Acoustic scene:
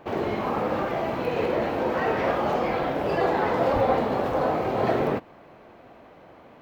crowded indoor